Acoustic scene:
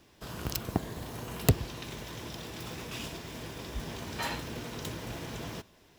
kitchen